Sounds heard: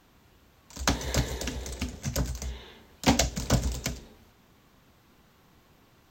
keyboard typing